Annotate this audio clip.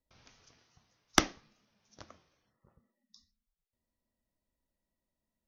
Punch Hit
This a great Brutal Fight sound effect by hitting a Canteloupe with a sponge......Really Hard!